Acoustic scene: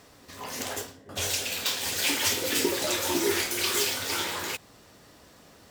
restroom